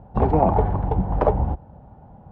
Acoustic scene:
car